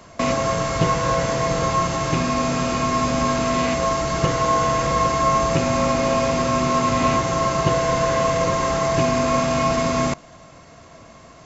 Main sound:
slide rail